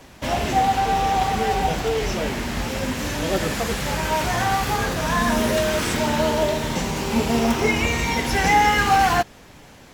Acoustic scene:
street